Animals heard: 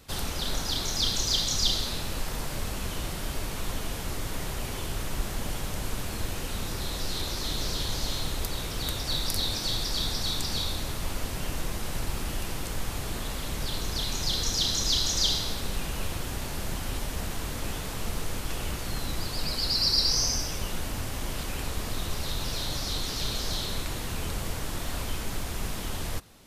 Black-throated Blue Warbler, Ovenbird, Red-eyed Vireo